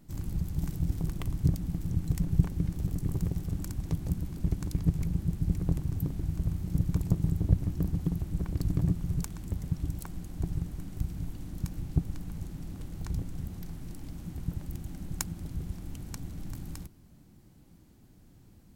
Close recording of a wood burning stove, medium activity.
burn, burner, burning, chimney, combustion, cracking, crackle, crackling, field-recording, fire, fireplace, flame, flames, heat, hiss, hot, logs, sizzle, smoke, snap, spark, sparks, spit, stove, wood